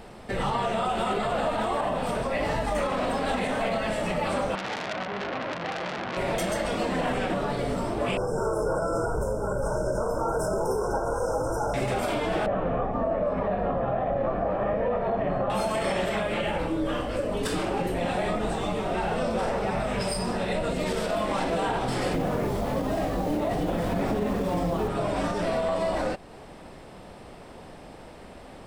I recorded this sound in a tapas bar in Andalusia (Orgiva in Sierra Nevada) early afternoon. There were approx. one hundred people having a lunch break. Recorded using Marantz Professional Solid State recorder PM661 and Rode NTG-3 Microphone.
Espana, talking, crowd, Spain, Andalusia